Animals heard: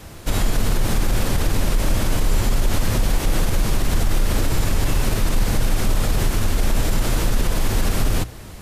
Hermit Thrush